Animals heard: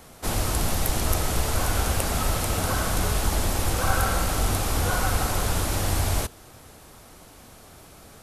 Canada Goose